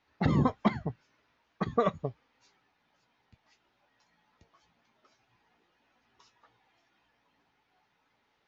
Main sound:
cough